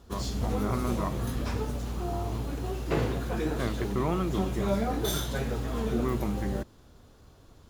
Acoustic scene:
crowded indoor